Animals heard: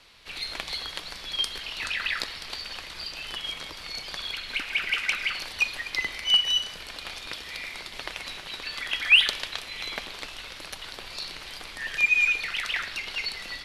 Apapane, Hawaii Amakihi, Iiwi, Omao